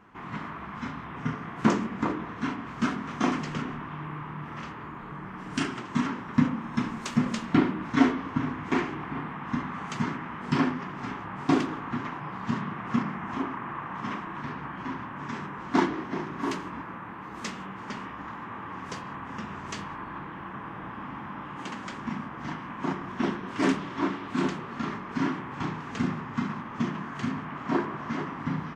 winter snow frost
winter, frost, snow